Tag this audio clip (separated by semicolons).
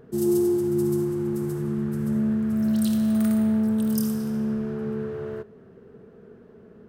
ambient; atmosphere; soundscape